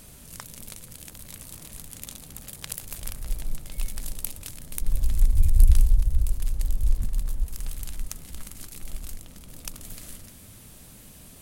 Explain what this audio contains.
fire outside woods sticks
recorded with Zoom H4, outside of my village...dry sticks and woods...
woods, fire, sticks, burning